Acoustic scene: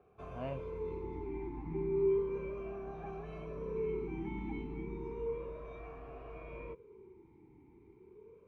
car